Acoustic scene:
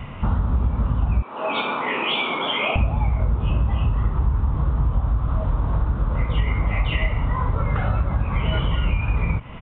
park